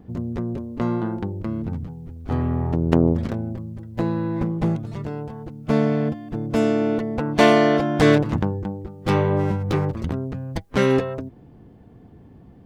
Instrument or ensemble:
acoustic guitar